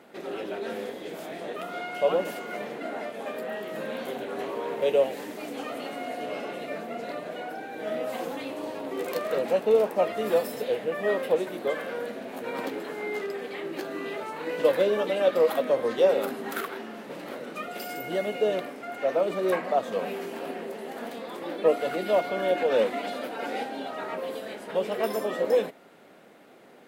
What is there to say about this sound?
sidewalk cafe ambiance, with some talk (in Spanish) and music from a clarinet performer. Recorded near Calle Larios (Malaga, S Spain) using OKM mics into PCM-M10 recorder